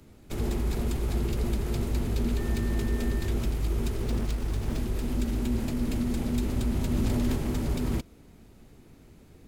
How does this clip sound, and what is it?
uaz469 inside 061015
Recording from inside the car named UAZ 469, russian military jeep. Car is going in late morning in city with calm traffic.